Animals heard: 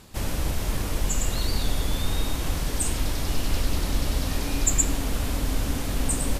Chipping Sparrow, Eastern Wood pewee, Unknown